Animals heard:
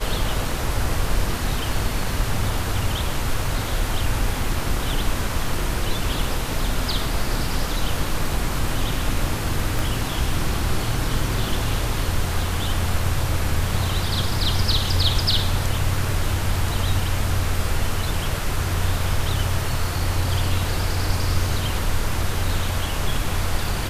Black-throated Blue Warbler, Dark-eyed Junco, Ovenbird, Red-eyed Vireo